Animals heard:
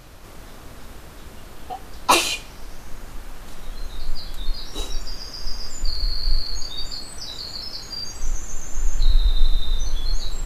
Black-throated Blue Warbler, Winter Wren